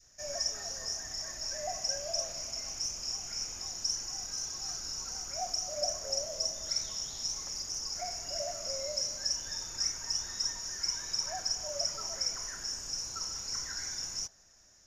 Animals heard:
Black-tailed Trogon, Buff-breasted Wren, Dusky-capped Greenlet, Plumbeous Pigeon, Pygmy Antwren, Russet-backed Oropendola, White-lored Tyrannulet, Wing-barred Piprites, Yellow-margined Flycatcher, unidentified bird